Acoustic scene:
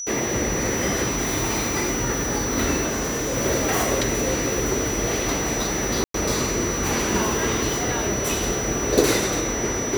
restaurant